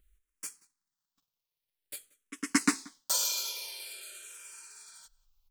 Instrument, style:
drum kit, country